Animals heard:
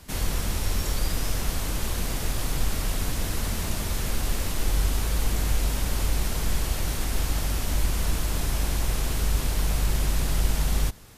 Black-throated Green Warbler